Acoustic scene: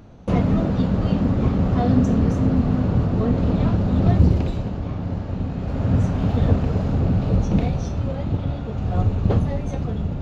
bus